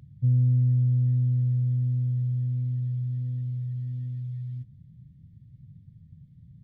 Dist Chr G rock
E (6th) string 3rd fret, A (5th) string 2nd fret. Down strum.
chords, distorted-guitar, guitar, guitar-chords, distortion, rhythm-guitar, distorted, rhythm